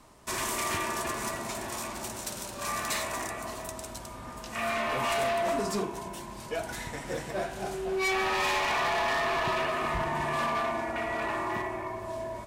A field recording of an old metal turning door at a bicycle garage in Eindhoven.
Recorded in 2001 with a minidisk recorder (thanks to Thijs van Gerwen) and a simple microphone. The results are quite disturbing though!
loud, horror, resonance, field-recording, metal-door